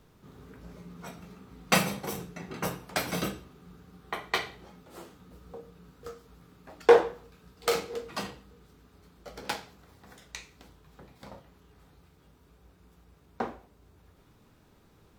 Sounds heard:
cutlery dishes